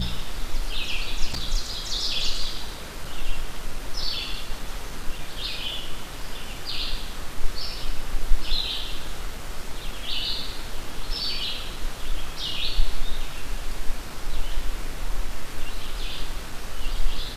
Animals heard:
Ovenbird, Red-eyed Vireo